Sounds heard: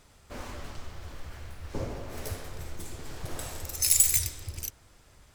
keys jangling, domestic sounds and home sounds